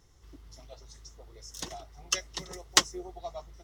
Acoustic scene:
car